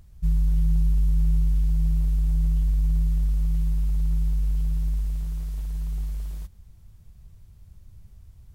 Strike massive thick saw blade (100 - 120 cm)